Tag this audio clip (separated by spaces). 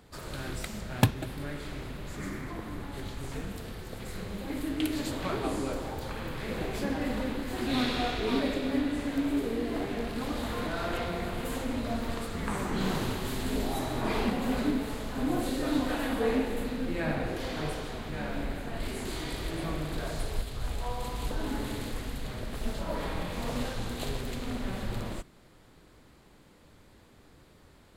city atmosphere ambient soundscape ambience